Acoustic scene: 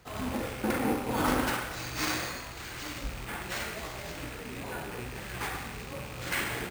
restaurant